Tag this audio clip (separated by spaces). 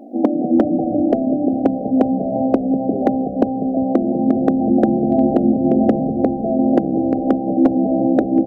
loop electro bass ableton music electronic drum live rhythmic pop beat harmonix synth dance